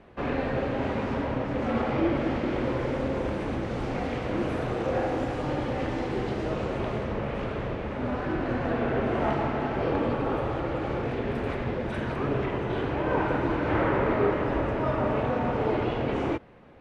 British Museum ambience 2
The ambience of the large spaces of the British Museum in London. Begins with the creaking of a chair. There are voices and lots of natural reverb due to the vast size and hard surfaces. There is also a general background noise from ventilation and heating systems. Minidisc recording May 2008.